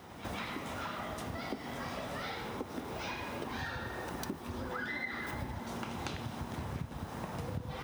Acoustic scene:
residential area